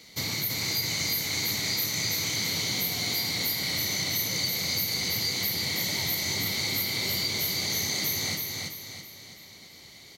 Recorded in Chiangmai. Sound Devices 664, two Sanken CS-3e (cardioid) in ORTF.